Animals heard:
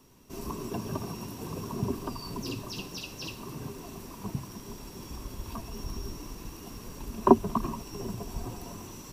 Cinnamon Bracken-Warbler